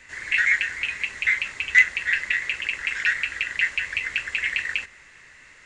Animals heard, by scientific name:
Boana bischoffi, Sphaenorhynchus surdus